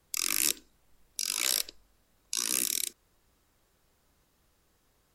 Wind up musicbox
This is a remix of the following ssample:
It had major problems since it was quite noisy, quiet, as well as not properly centered. This sound has less noise, is louder, and properly centered.
remix, wind